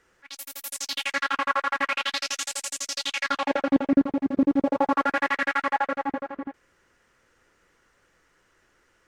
26 ca dnb layers
These are 175 bpm synth layers background music could be brought forward in your mix and used as a synth lead could be used with drum and bass.
fx, drum, techno, layers, samples, sound, rave, edm, club, sample, bass, dub-step, drop, electro, multi, lead, tech, background, glitch-hop, loop, effect, dance, trance, electronic, synth, house, layer